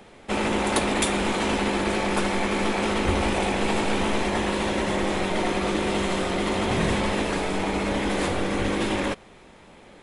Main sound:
chainsaw